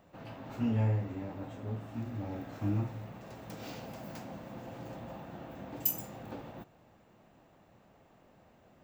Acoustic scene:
elevator